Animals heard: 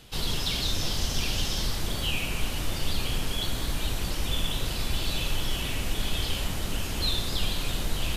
Blue-headed Vireo, Ovenbird, Red-eyed Vireo, Veery